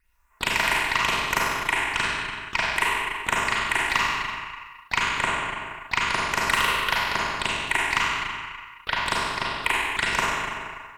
Virtual Keyboard Types
Sound of virtual typing
digital, keyboard, taps, typing, virtual